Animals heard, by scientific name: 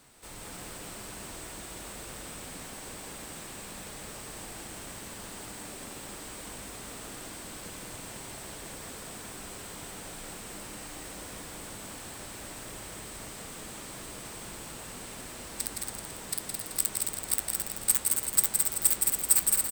Antaxius spinibrachius